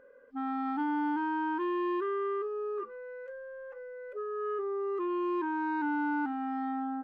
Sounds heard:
wind instrument and woodwind instrument, musical instrument, music